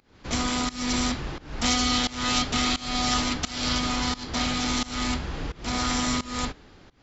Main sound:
slide rail